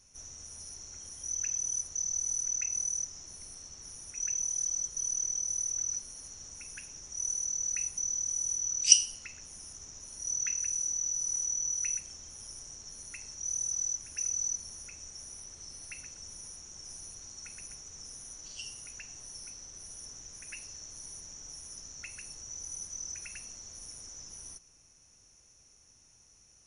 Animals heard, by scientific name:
Dendropsophus minutus, Leptodactylus podicipinus